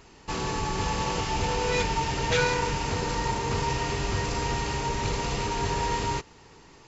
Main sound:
slide rail